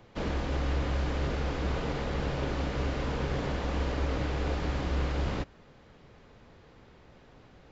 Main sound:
fan